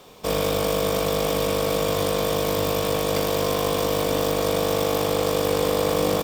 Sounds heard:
coffee machine